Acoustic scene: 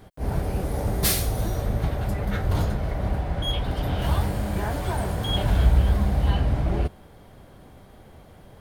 bus